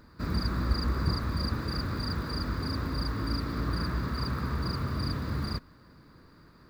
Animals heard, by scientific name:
Gryllus bimaculatus